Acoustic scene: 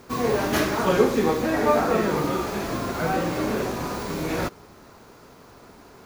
crowded indoor